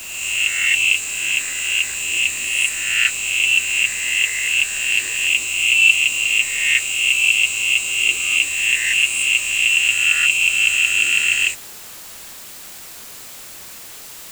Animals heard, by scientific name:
Boana bischoffi, Leptodactylus latrans, Sphaenorhynchus surdus